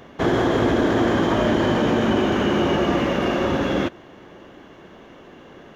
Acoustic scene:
subway